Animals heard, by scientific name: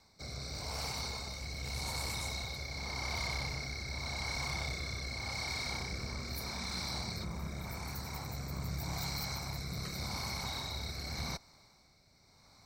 Oecanthus latipennis